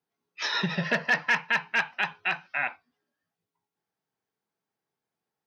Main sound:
laughter